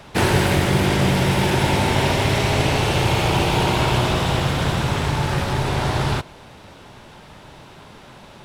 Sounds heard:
idling, accelerating and revving and vroom, car, motor vehicle (road), vehicle, engine